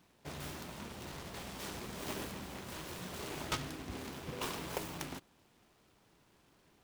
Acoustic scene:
restaurant